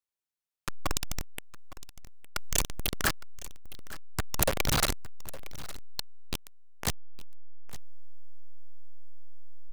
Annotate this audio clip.
water scoop drip with hand bathroom acoustic
hand, scoop, water, drip, bathroom